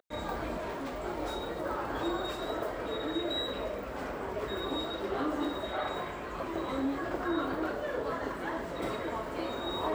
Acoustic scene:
subway station